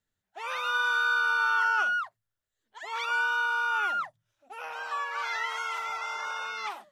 A group of people shouting with great fear.